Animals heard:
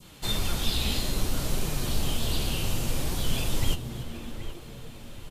American Crow, Eastern Wood pewee, Hermit Thrush, Red-eyed Vireo, Rose-breasted Grosbeak